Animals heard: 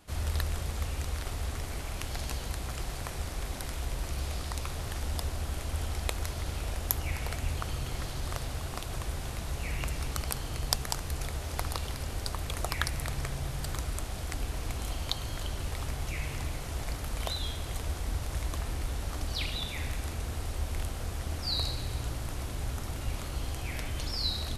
Blue-headed Vireo, unidentified bird